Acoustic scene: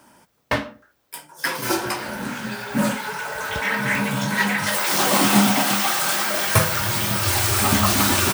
restroom